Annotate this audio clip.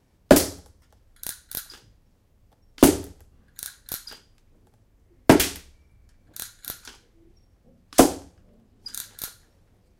Recharge carabine
Recharging a riffle. Sound made with bike ring.
bike, gun, recharge, Riffle, ring